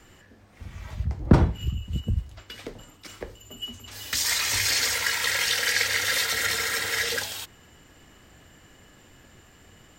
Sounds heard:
bell ringing, footsteps, running water, wardrobe drawer open close